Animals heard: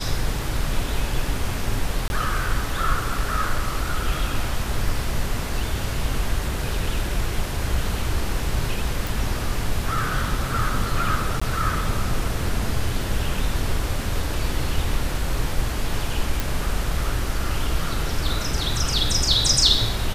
American Crow, Ovenbird